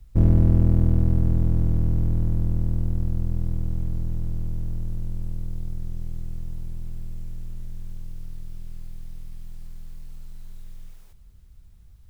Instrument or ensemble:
fm piano